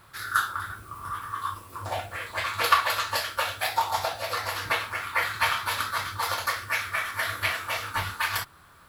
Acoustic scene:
restroom